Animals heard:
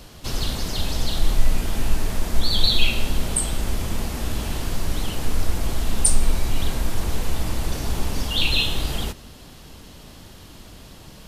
Ovenbird, Red-eyed Vireo